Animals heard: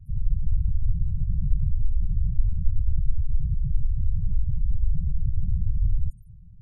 American Crow, Red-eyed Vireo